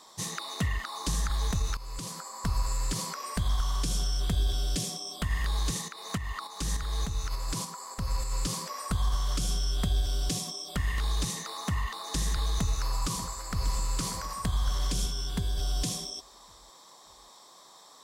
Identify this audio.
Spacetime Loop
synthetic, background, beat, loop